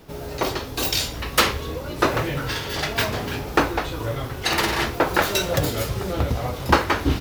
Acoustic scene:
restaurant